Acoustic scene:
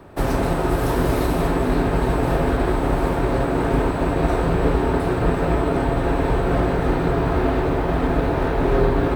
elevator